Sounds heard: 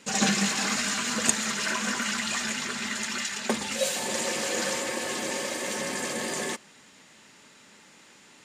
running water, toilet flushing